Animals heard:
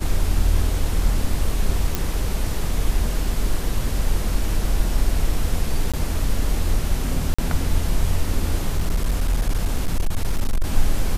Black-throated Green Warbler